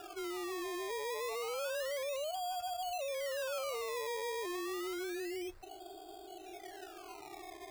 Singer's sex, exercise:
female, arpeggios